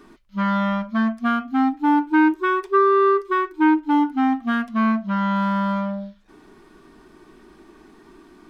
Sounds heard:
wind instrument and woodwind instrument, musical instrument, music